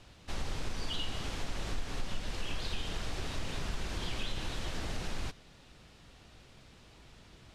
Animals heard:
Red-eyed Vireo